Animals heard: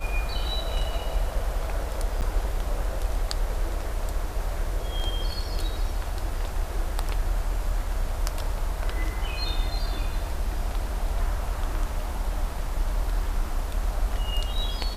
Hermit Thrush